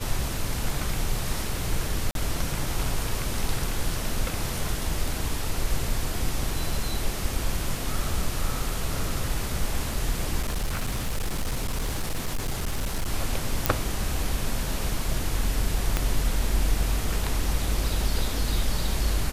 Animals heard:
Black-throated Green Warbler, Ovenbird